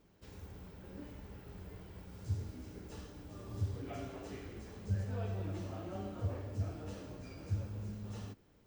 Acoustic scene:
cafe